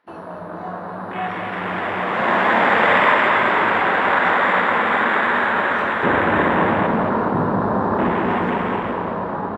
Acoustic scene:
elevator